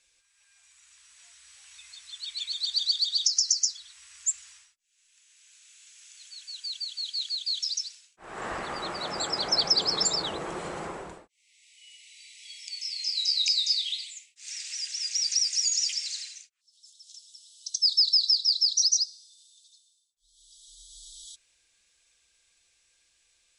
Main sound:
bird chirp